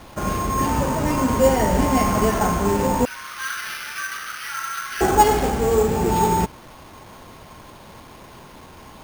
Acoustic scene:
cafe